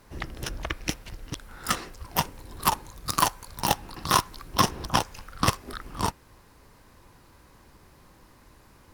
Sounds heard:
chewing and mastication